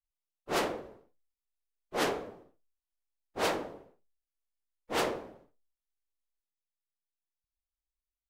f Synth Whoosh 03
Swing stick whooshes whoosh swoosh
stick, Swing, whoosh, whooshes